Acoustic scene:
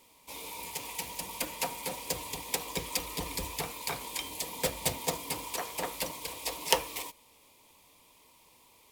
kitchen